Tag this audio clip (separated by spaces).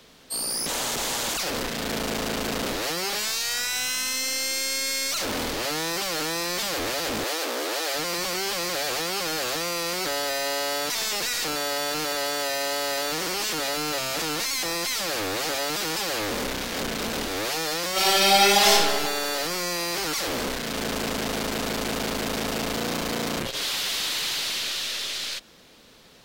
bent chainsaw harsh synth theremin